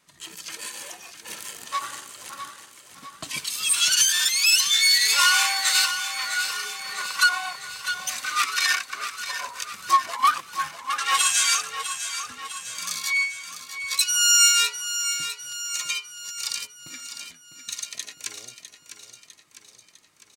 Dry Ice coming in contact with various metals makes for some seriously spooky sounds. Part of the Six Days of Sound Effects library.